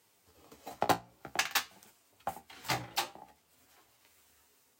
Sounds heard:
microwave